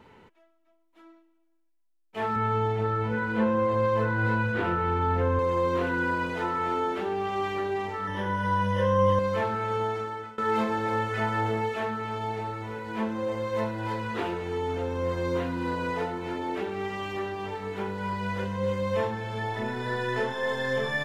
Uplifting Dramatic Soundtrack - War Around Us
score, timpani, cinematic, music, film, dramatic, emotional, epic, atmosphere, ambient, outro, classical-music, battle, orchestral, misterbates, violin, theme, orchestra, best, movie, sypmhonic, free, soundtrack, strings, war, hans-zimmer